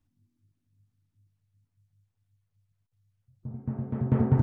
timp rolls
some timpani rolls, flams, etc. 'performed' (i certainly do not claim to be a good timpanist) on both drums, tuned to G (low) and C (high). mono, mic positioned about 80 cm above and between drums.
recording setup (applies to all these timpani samples): Marshall MXL 2003 condenser mic > ART Digital MPA tube preamp > M-Audio Delta 1010.
drum, drums, flickr, hit, percussion, timpani